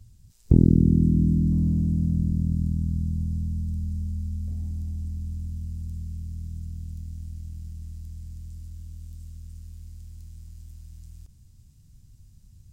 Bass - piano - final
It is a sample recorded with an electric bass, using M-AUDIO Maya 1010, in order to analyze its spectrum content
1010, baixo, bass, fraco, m-audio, maya, piano